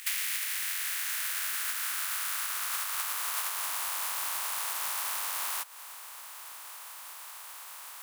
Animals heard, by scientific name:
Neoconocephalus triops